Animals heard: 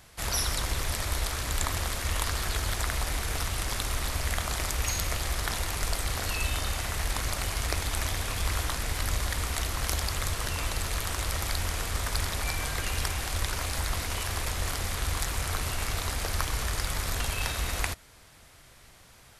Hairy Woodpecker, Wood Thrush